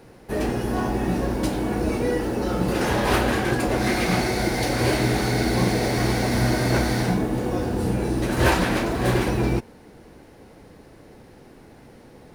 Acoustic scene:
cafe